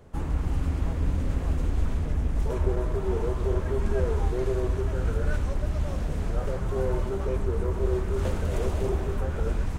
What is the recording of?
eminonu-iskele
This is recorded in Eminonu, Istanbul, and has the sounds near the area where people board the boats.
eminonu, istanbul